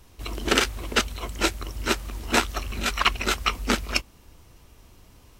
eating carot
chewing, Eating-carrot, munching